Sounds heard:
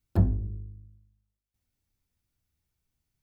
bowed string instrument, musical instrument, music